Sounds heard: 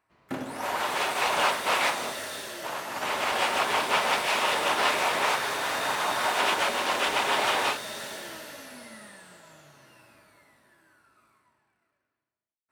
domestic sounds and home sounds